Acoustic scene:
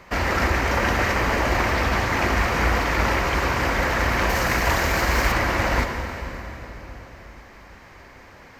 park